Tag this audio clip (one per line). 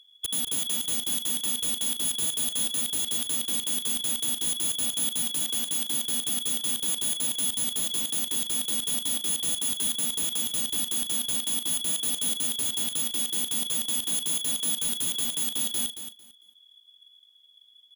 alarm
alert
emergency
siren
warning